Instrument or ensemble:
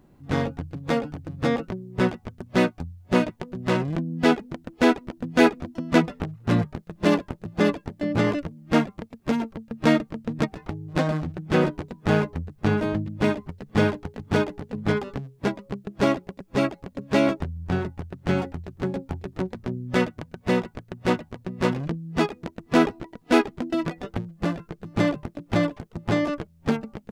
acoustic guitar